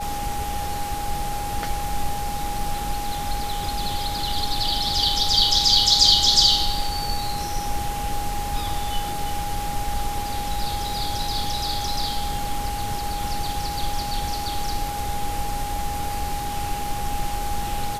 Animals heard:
Black-throated Green Warbler, Hermit Thrush, Ovenbird, Yellow-bellied Sapsucker